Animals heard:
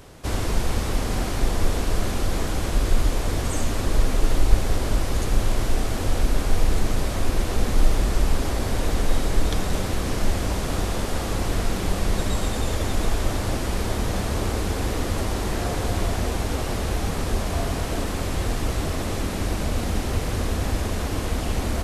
American Robin, unidentified bird